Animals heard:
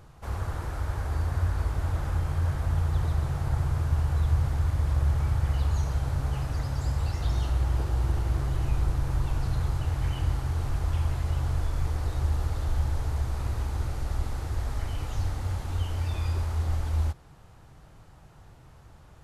Gray Catbird, Yellow Warbler